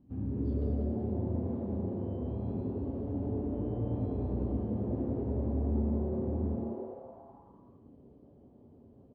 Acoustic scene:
bus